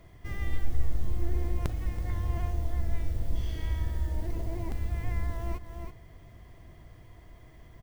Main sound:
mosquito